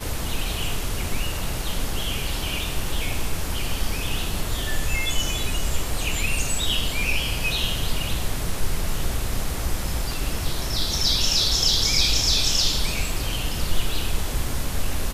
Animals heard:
Blackburnian Warbler, Hermit Thrush, Ovenbird, Red-eyed Vireo, Scarlet Tanager